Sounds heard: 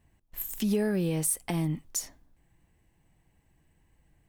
female speech and woman speaking, speech, human voice